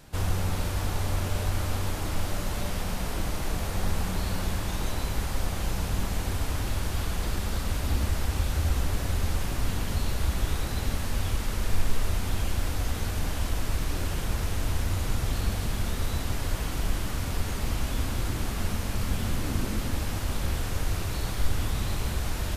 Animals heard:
Eastern Wood pewee